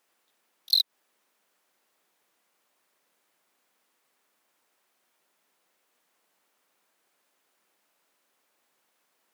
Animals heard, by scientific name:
Eugryllodes pipiens